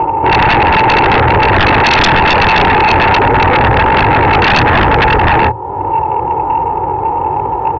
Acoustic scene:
street